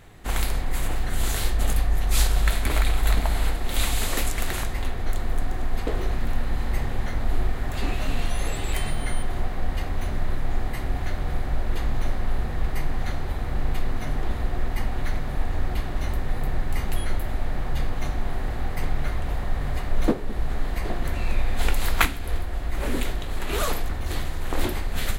Mansion House - Guildhall Clock Museum
station, field-recording, london-underground, tube, metro, city, train